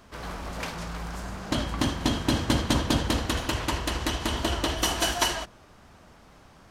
construction site pile driver rubble nearby arabic voices1 Gaza 2016
site, piledriver, construction, pile, driver, rubble